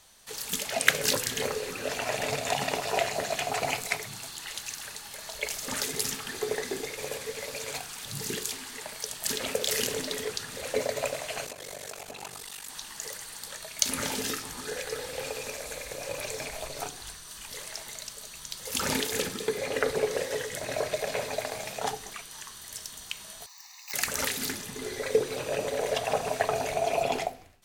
Washing Face in Bathroom Sink Stereo
This is the sound of pre bed-time facewashing. The water was aimed down the plug-hole and you can hear this when the person moves their hands out of the stream. This is a stereo recording.
washing-face, field-recording, bathroom-sink, water